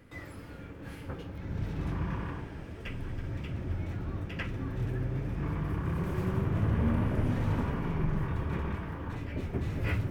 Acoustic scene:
bus